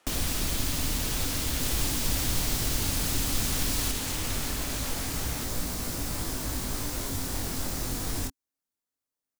soft waves splashing on a sandy beach inside an inlet. Shure WL183 mics, Fel preamp, Olympus LS10 recorder. Recorded at Ensenada Grande, Isla Partida (Baja California S, Mexico)